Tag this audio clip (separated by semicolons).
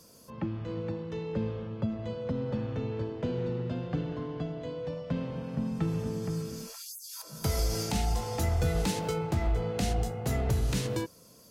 Beat; cool; drumloop; piano; Strange; Unusual; Vocal; Weird